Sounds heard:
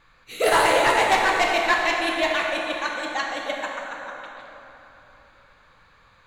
laughter, human voice